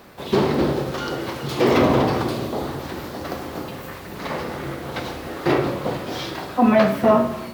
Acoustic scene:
elevator